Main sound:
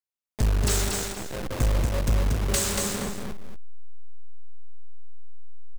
piano